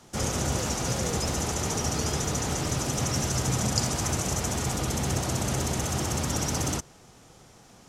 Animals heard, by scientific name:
Tettigettalna argentata